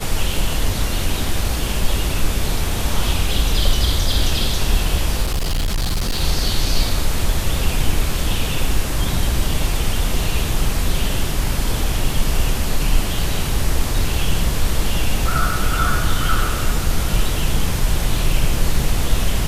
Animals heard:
American Crow, Ovenbird, Red-eyed Vireo